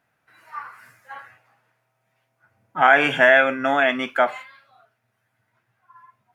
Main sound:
cough